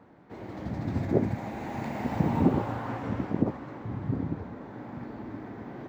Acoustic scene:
street